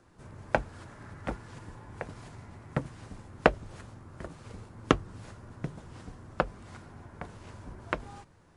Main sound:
footsteps